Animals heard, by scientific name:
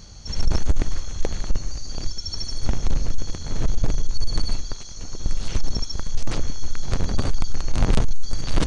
Boana albomarginata